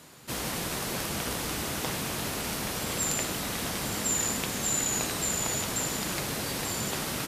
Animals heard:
Brown Creeper